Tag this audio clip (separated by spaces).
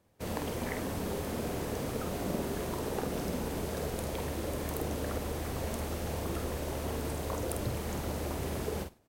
brash calving glacier ice